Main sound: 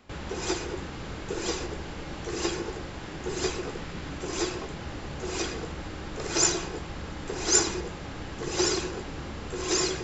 slide rail